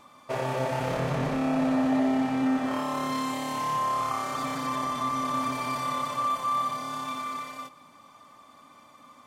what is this
Time-Stretched Electric Guitar 4
An emulation of an electric guitar, synthesized in u-he's modular synthesizer Zebra, recorded live to disk and edited and time-stretched in BIAS Peak.
time-stretched, Zebra, metal, psychedelic